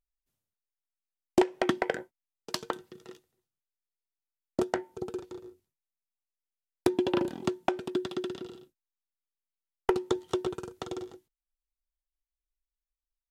Plastic - Bottle - Drop - Falling - Bounce - Empty - Concrete - Hollow
Recorded this in my backyard at midnight, my neighbors probably hate me now.
Recorded on a Tascam DR-70D with a Rode NTG-3.
File is stereo but contains two of the same mono track for ease of use.
Slight compression, EQ, cleaning and limitting added for extra cripness.
Plastic, Bounce, Empty, Falling, Bottle, Concrete, Hollow, Drop